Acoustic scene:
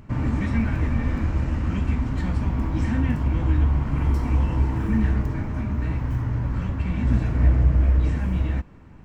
bus